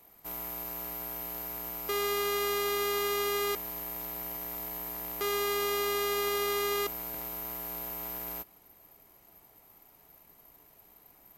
External hard drive electromagnetic sounds
LOM Elektrosluch 3+ EM mic